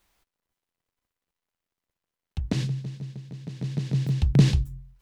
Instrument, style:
drum kit, funk